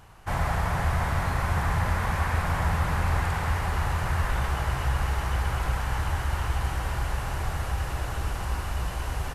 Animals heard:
Northern Flicker